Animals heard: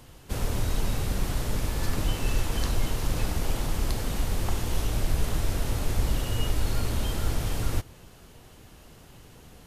Hermit Thrush